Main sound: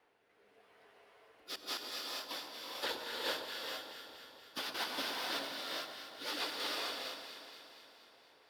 sniff